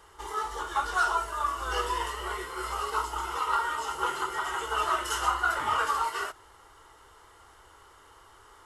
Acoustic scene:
crowded indoor